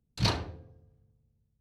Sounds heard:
slam, tools, door, domestic sounds and home sounds